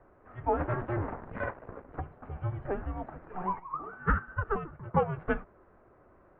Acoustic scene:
park